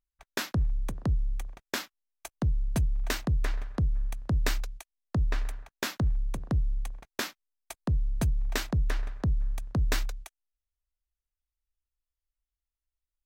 88bpm fx A+B pattern (Maneki Neko)
engineering, beat, PO-12, drums, teenage, operator, drum-loop, pocket, machine, neko, maneki, mxr, cheap, 88bpm, Monday, distortion, loop, percussion-loop, rhythm, drum